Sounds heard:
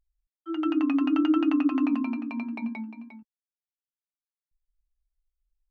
marimba and xylophone, mallet percussion, percussion, musical instrument, music